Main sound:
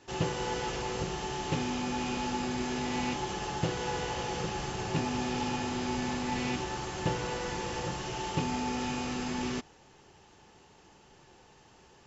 slide rail